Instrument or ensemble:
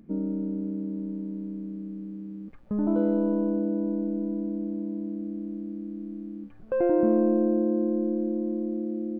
electric guitar